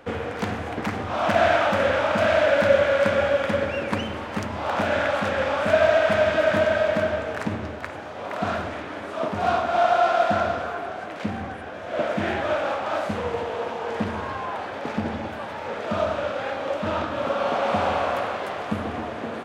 Charleroi's Zebra supporters singing and reaction, around 30m away.
song, shouting, football, cheers, fans